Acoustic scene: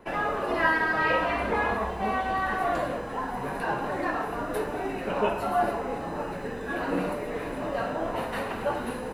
cafe